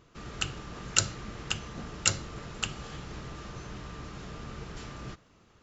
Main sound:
valve